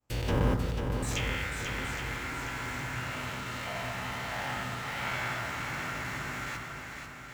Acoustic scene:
kitchen